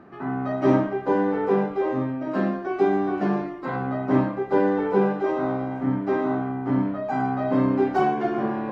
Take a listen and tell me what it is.
Piano Bar 1
Bar, House, Piano